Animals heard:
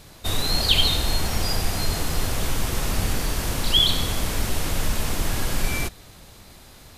Blue-headed Vireo, Eastern Wood pewee, Hermit Thrush